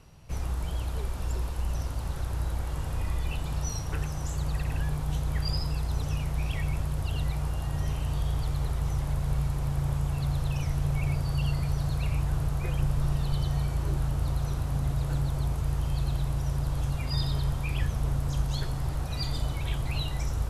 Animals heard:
American Goldfinch, American Robin, Eastern Kingbird, Gray Catbird, unidentified bird